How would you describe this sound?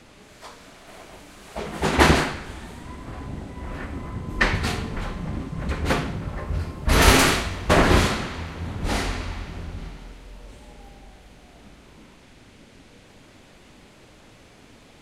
110809-load from the caravan perspective
09.08.2011: tenth day of ethnographic project about truck drivers culture. Oure in Danemark. Loading hall with loading ramp. Sounds of loading redcurrant. Cracking, creaking, rumbling.